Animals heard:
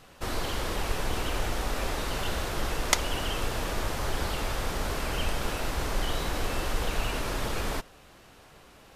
Red-eyed Vireo